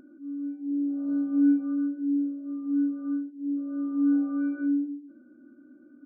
lucid drone 17 dry halfspeed
A wet finger rubbing a rim of an empty wine glass lowered an octave down.
Ho, ho, ho! Merry Christmas and Happy New Year 2018!
It's been a long while since I've uploaded 'Lucid Drone' sample which proved the most popular and demanded among my lot. Now here comes a newer version. Essentially this is just a sound of a wet finger rubbing the rim of an empty wine-glass. The sound is rendered half-speed, i.e. it is an octave down from the original.